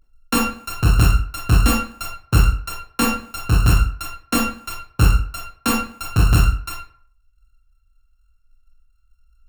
BoomBap Drums 90 BPM
samples, chill, music, sample, 76